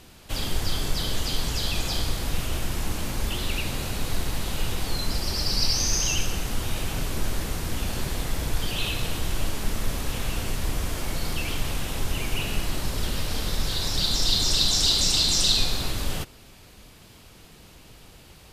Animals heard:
Black-throated Blue Warbler, Ovenbird, Red-eyed Vireo